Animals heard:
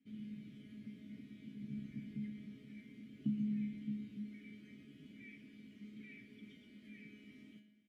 White-bellied Go-away-bird